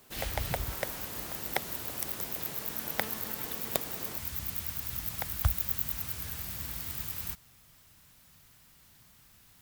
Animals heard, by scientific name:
Decticus verrucivorus